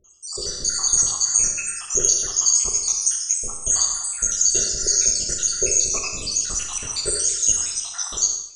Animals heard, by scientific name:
Boana albomarginata, Boana faber